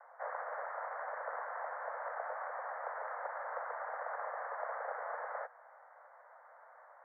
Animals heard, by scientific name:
Phaneroptera nana